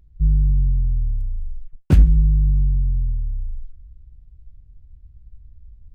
FATSUBKICK 198046EDITED
bass, club, deep, dnb, drop, drum, dubstep, effect, fall, fat, kick, low, sub, subby, trance, wobble